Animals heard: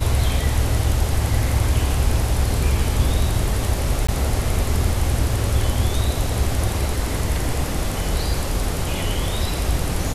Eastern Wood-Pewee, Gray Catbird